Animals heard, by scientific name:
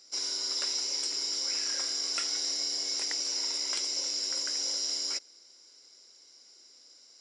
Boana lundii, Dendropsophus cruzi